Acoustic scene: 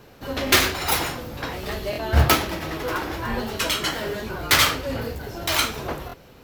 restaurant